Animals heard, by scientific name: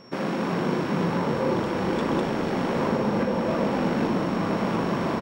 Chorthippus biguttulus